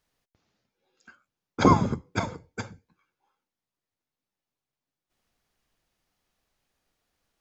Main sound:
cough